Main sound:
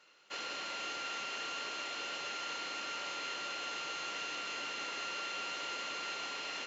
pump